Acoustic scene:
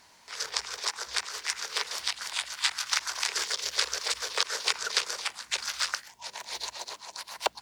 restroom